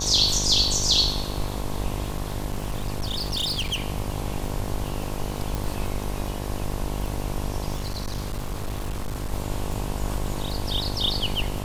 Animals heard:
Black-and-white Warbler, Chestnut-sided Warbler, Mourning Warbler, Ovenbird